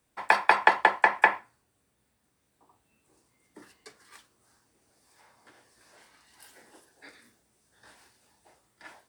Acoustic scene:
kitchen